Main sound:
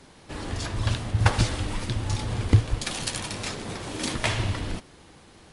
beep or bleep